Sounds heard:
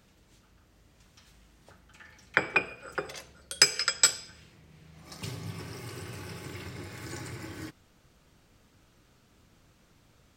cutlery dishes, running water